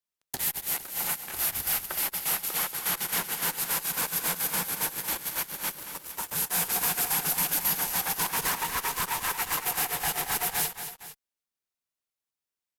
mysound Regenboog Shaima
Sounds from objects that are beloved to the participant pupils at the Regenboog school, Sint-Jans-Molenbeek in Brussels, Belgium. The source of the sounds has to be guessed.
Belgium, Brussels, Jans, Molenbeek, mySound, Regenboog, Sint